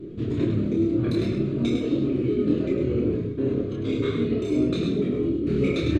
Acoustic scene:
restaurant